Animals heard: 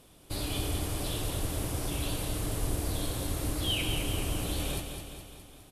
Red-eyed Vireo, Veery